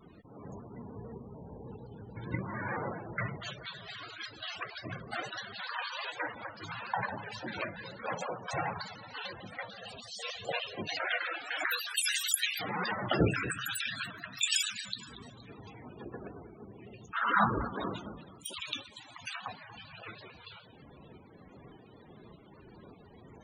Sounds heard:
footsteps, keychain, wardrobe drawer open close, window open close